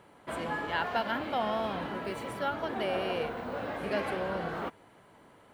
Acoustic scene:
crowded indoor